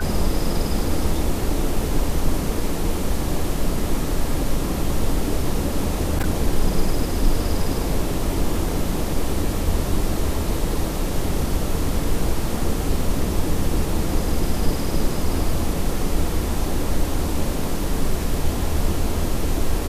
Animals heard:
Dark-eyed Junco